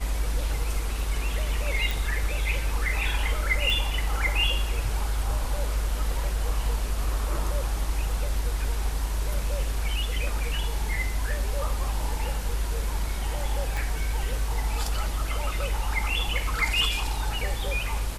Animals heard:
Common Bulbul, White-browed Robin-Chat